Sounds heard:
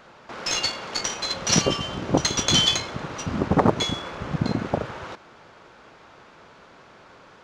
wind chime, chime, wind, bell